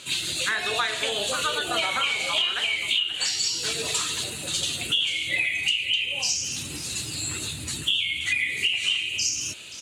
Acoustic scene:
park